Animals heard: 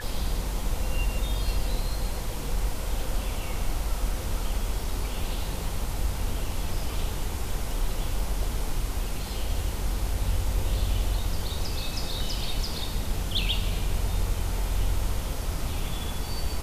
Hermit Thrush, Ovenbird, Red-eyed Vireo